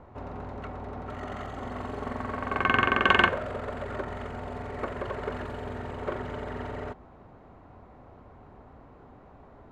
The jigsaw in the wood shop at NYU's ITP dept. Cutting wood with increasing speed. Barely processed.